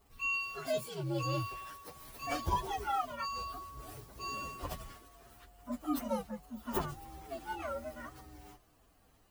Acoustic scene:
car